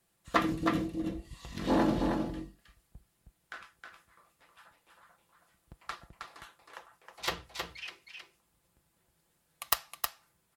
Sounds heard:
door open close, footsteps, light switch